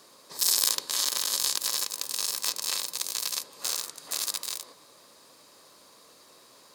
The sounds of welding